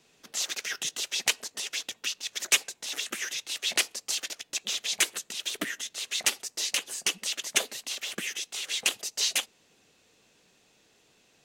Beatboxing beat and SFX - all done with my vocals, no processing.
beatboxing, hi-hat, SFX, loop, drumset, snare, detroit, hiphop, chanting, weird, tribal, drum, human, tribalchanting, beat, beatbox, man, looping, strange, fast, male, echo, bass, loops